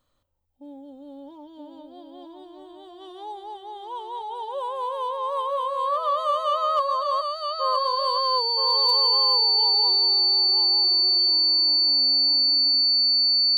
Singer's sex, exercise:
female, scales